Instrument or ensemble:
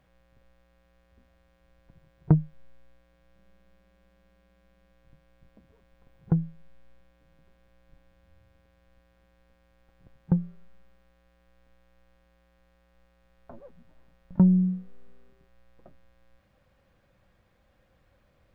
electric guitar